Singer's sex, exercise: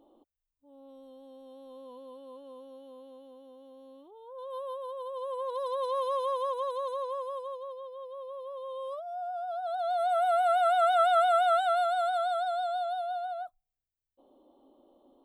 female, long tones